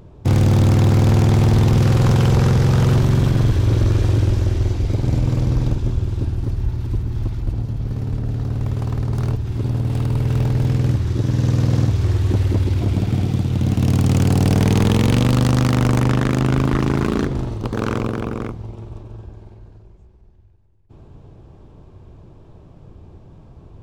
Harley Davidson XLCH 1974 7
Harley Davidson XLCH 1974, 1000 cc, during riding recorded with Røde NTG3 and Zoom H4n. Recording: August 2019, Belgium, Europe.
1974, Belgium, Motorcycle, XLCH, Harley-Davidson, Motorbike